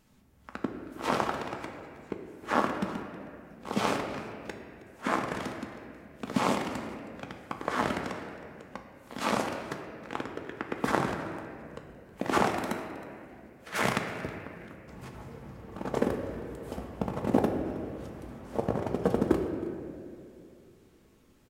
Snow footsteps recorded on Tascam DR60d and Rode NTG-3.